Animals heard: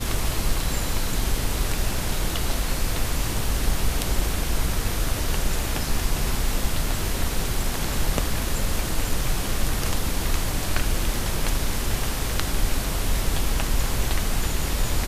Brown Creeper, Golden-crowned Kinglet